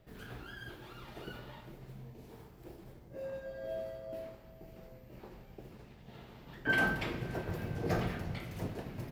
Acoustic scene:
elevator